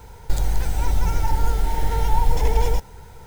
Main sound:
mosquito